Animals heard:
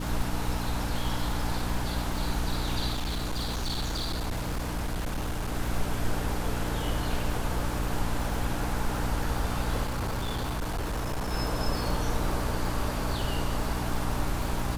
Black-throated Green Warbler, Blue-headed Vireo, Dark-eyed Junco, Ovenbird